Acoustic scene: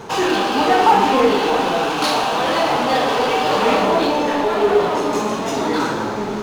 cafe